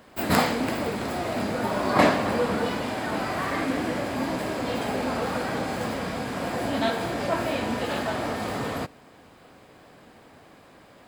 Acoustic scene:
crowded indoor